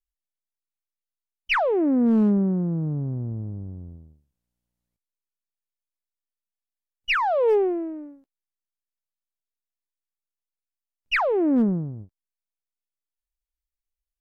As already stated, he term, "Pyew!" does not refer to a funky smell. Think of it as the sound Bernadette (from Big Bang Theory) makes when she's playing video games and trying to phonetically approximate the single shot of a ray gun or laser weapon. This file contains a whopping 17 different individual sounds each separated by 3 seconds of silence, and each with a different lengths and sonic qualities. Everything you need to go totally Pyew-wild!
Every effort has been made to eliminate/reduce hum and distortion (unless intentionally noted).